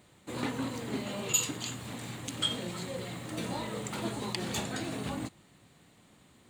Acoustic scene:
crowded indoor